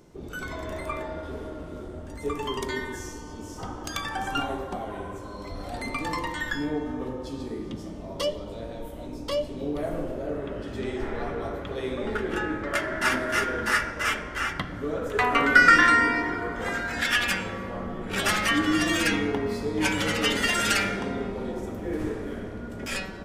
Bienal.SP.08.MaM.031
Me Playing a Smetak instrument…remembering some Micus ambiences.
performance, instrument, playing, sound, musical-instruments, field-recording, museum, ambience